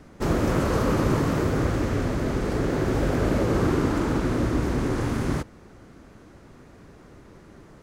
busy tokyo street evening rush 3waves 120
Busy street in Tokyo during the evening rush hour. I placed a pair of mics at 120 degrees between 2 stop lights on a busy street. there are 3 distinct "waves" of traffic let through the lights and all our recorded well. The panning is quite dramatic, so you really get a sense of movement.